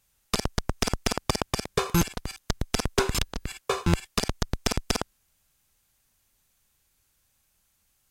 125BPM Drum loop - circuit bent Casio synth - unprocessed
125 bpm drum loop made out of circuit bent Casio synths recording. Nothing else besides a tiny bit of compression was added.
techno, panning, noise, glitch, left, 125bpm, casio, bpm, loop, right, circuit, beat, hard, drums, bent, circuitry, distorted, synth, drum, electronic